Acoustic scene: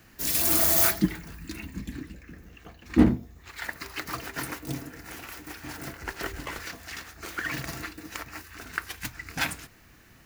kitchen